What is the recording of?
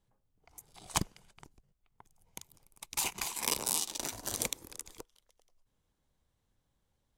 Opening oubbletea pot foil slowly from close distance